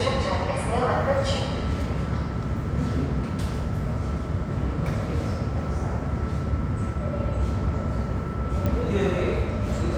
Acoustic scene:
subway station